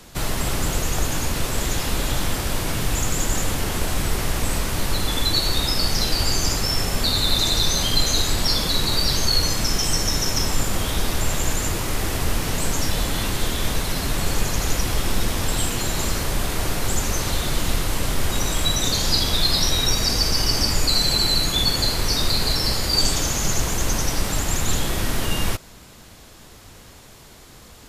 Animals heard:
Black-capped Chickadee, Hermit Thrush, Winter Wren